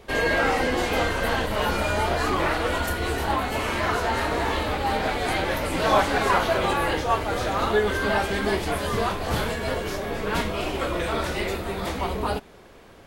Ferry engine room
Recorded with a Zoom H2n on the Ferry to Samothraki, Greece.
eninge, ambient, deep